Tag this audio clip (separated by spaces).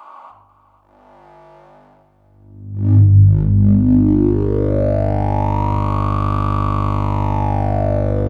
sound robot